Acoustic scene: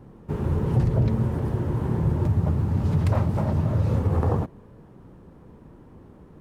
car